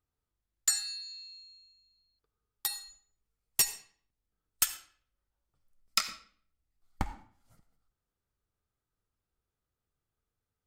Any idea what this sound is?
Full strike pack
SFX for a game- multi
block, clang, duel, fight, game, hit, impact, knife, metal, metallic, percussion, strike, sword